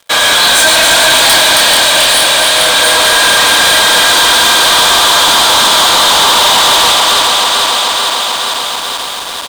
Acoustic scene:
subway